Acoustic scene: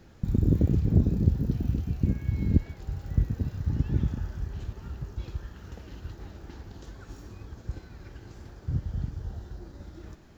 residential area